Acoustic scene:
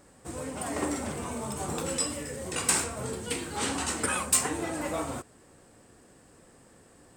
restaurant